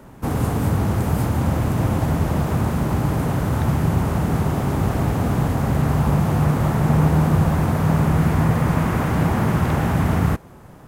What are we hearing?
Ambience City Quiet Night Air Tone
general-noise, atmo, airtone, night, white-noise, city, ambience, tone, atmos, ambient, atmospheric, background-sound, soundscape, background, air